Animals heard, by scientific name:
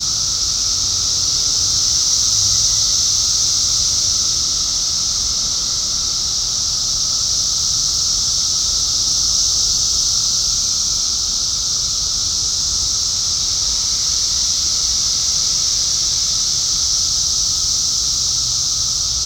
Magicicada cassini